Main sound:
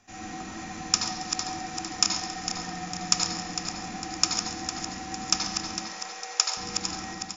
valve